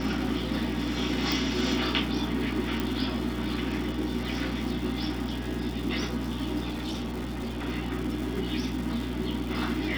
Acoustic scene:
park